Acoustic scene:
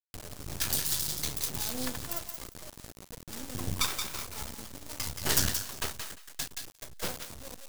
restaurant